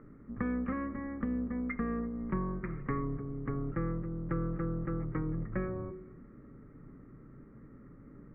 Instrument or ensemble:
acoustic guitar